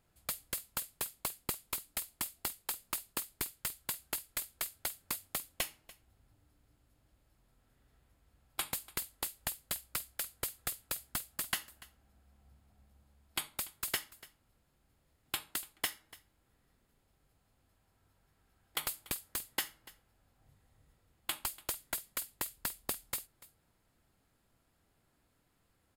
Kitchen gas stove electric igniter
Classic electric igniter of the 70s kitchen gas stove.
gas, electric, ignition, household, kitchen, igniter, stove, discharge